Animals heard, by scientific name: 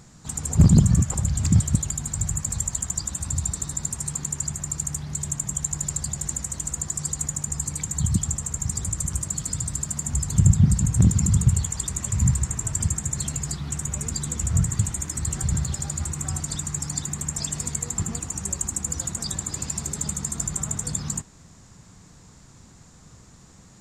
Tettigettalna argentata